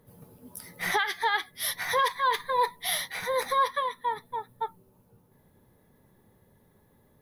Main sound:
laughter